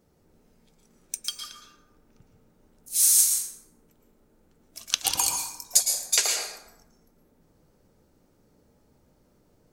Opening bottle with falling cap
Sound of a capped bottle being opened, cap falling.
bottle, bottle-cap, open, open-bottle, open-drink